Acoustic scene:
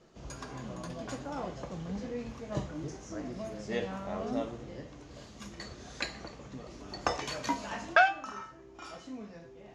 crowded indoor